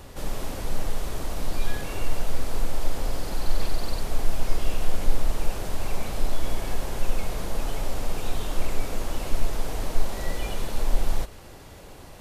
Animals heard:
American Robin, Pine Warbler, Red-eyed Vireo, Wood Thrush